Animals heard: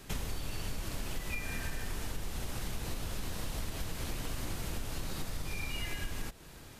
Red-eyed Vireo, Wood Thrush